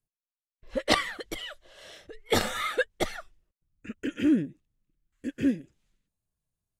Middle Age - Female - Clearing Throat
I drank a Coke before recording and the result was a lot of throat clearing during my narration. These are all real / genuine attempts at clearing my throat.
phlegm, clearing, throat, ahem, female, middle-age, smoker, mucous